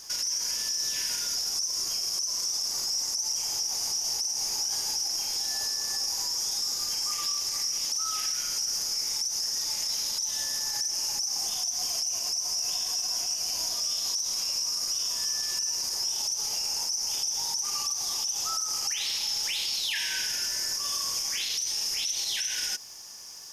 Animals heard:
Black-faced Antthrush, Buff-breasted Wren, Dusky-capped Greenlet, Gray Antbird, Screaming Piha, White-crested Spadebill, unidentified bird